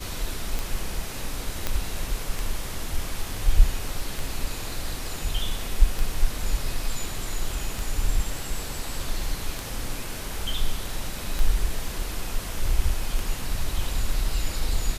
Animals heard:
Golden-crowned Kinglet, Mountain Chickadee, Red-breasted Nuthatch, Western Tanager, Yellow-rumped Warbler